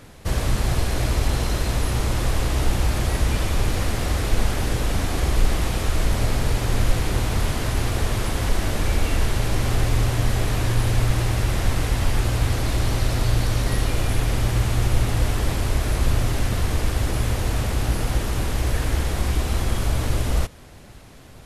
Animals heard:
Dark-eyed Junco, Wood Thrush